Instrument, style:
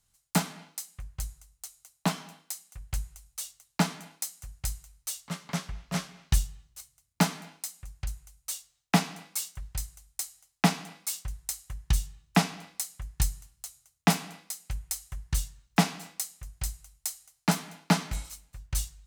drum kit, rock